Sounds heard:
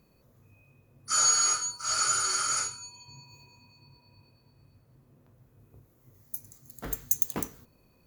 bell ringing, footsteps, keychain